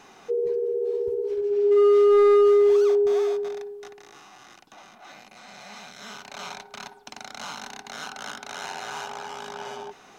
granulated plastic rub
unicel frotado con cable generando feedback, tiene un feedback más grave - medioso y un grano de unicel un poco más separado